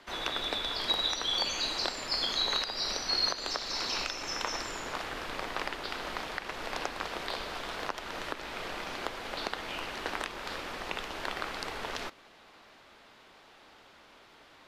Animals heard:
Pine Warbler, Scarlet Tanager, Winter Wren